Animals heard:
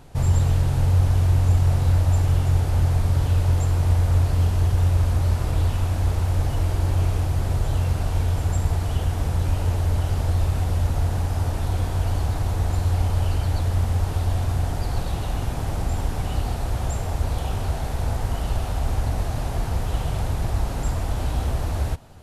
Black-capped Chickadee, Red-eyed Vireo